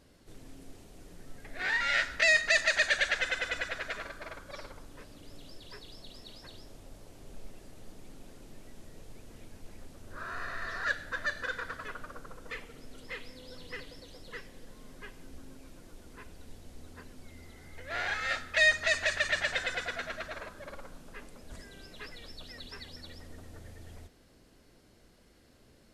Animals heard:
Erckel's Francolin, Hawaii Amakihi